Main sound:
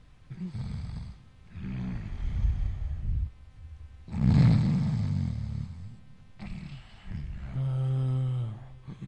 snoring